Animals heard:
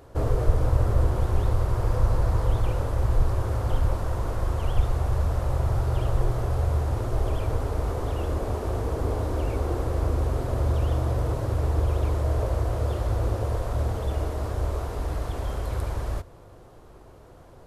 Red-eyed Vireo